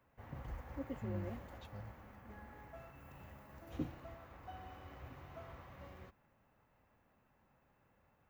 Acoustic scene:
car